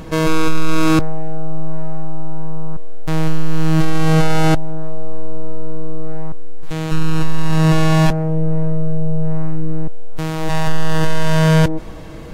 gross glitch
A glitch sound effect made by running random audio through the Gross Beat plugin in FL studio, configured to rewind and fast forward extremely fast and repeatedly.
broken, effect, error, feedback, flstudio, glitch, grossbeat